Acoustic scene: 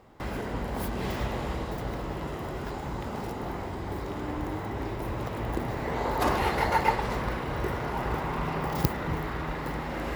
residential area